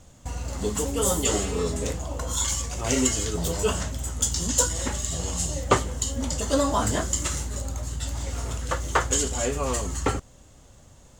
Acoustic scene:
restaurant